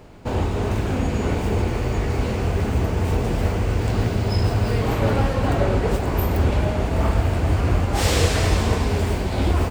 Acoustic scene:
subway station